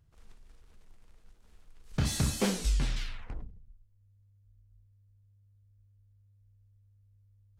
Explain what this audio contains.
Vinyl crackle and hum.
hum, vinyl